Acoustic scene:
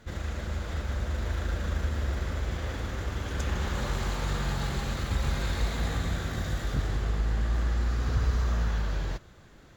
street